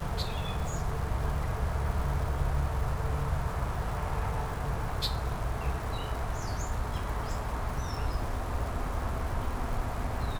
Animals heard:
Gray Catbird, Red-winged Blackbird